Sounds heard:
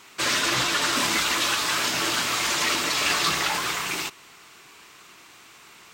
running water, toilet flushing